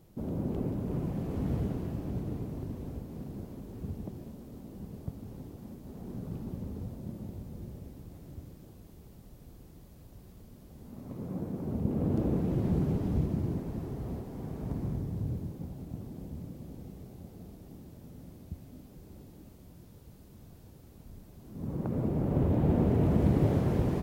Clean Ocean Waves Foley
I created this foley by smoothly touching the microphones windshield!
It works perfectly!
Hope you find it useful!
beach, coast, coastal, sea, seaside, shore, surf, water, wave, waves